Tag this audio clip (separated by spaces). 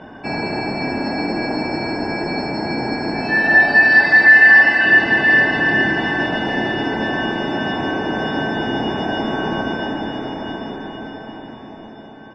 atmosphere deep drama dramatic horror movie music scary sci-fi soundscape space